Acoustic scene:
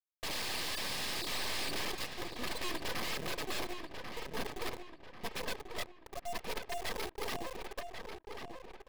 subway